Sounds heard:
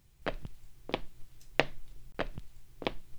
walk and footsteps